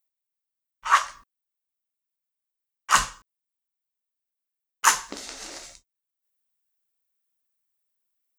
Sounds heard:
fire